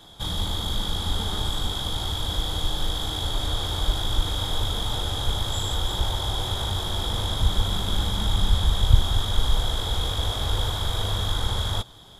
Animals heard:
Cedar Waxwing